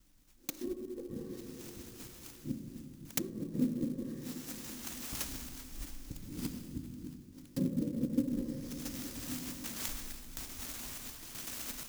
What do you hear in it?
Nauloja irrotetaan laudasta / Rusty nails, removing nails from boards in a room, creaking and squeaking, interior
Ruosteisia nauloja irrotetaan laudoista huonetilassa, narinaa, narahtelua ja kirskumista. Sisä.
Paikka/Place: Suomi / Finland / Vihti, Ojakkala
Aika/Date: 18.03.1997
Board, Tehosteet, Creak, Finnish-Broadcasting-Company, Narista, Irrottaa, Irti, Yle, Squeak, Lauta, Yleisradio, Wood, Interior, Naula, Soundfx, Nail, Puu, Suomi, Irrotus, Vinkua